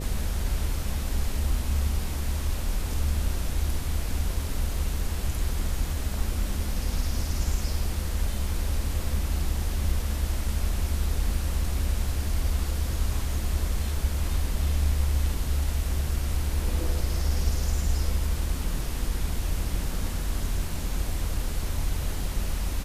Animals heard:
Northern Parula